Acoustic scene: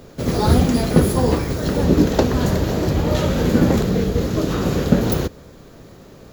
subway